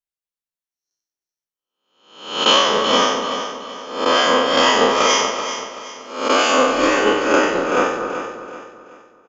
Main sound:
cough